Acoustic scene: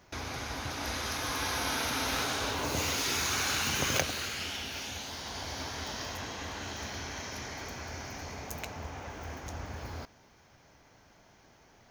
street